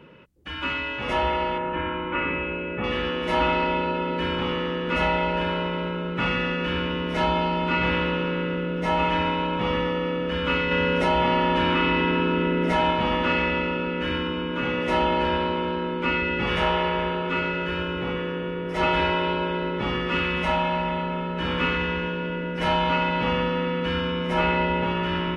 bec bells pealing cropped
four-bell tower at Bethesda Church, Saratoga Springs NY USA - electronic control rings the bells at random. Long tail fade to silence at the end. SM58 up in the tower to Behringer USB interface to Audacity, trimmed and amplified.
ringing, bells, church, pealing